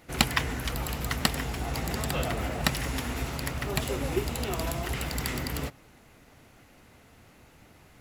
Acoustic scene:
crowded indoor